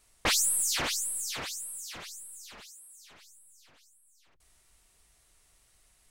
weird FX 2
Frequency modulation weird sound.